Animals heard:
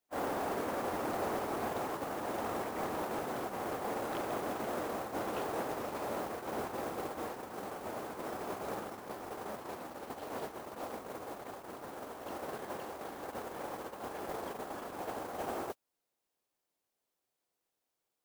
Brown Creeper